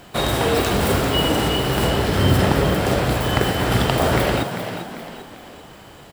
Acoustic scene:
subway station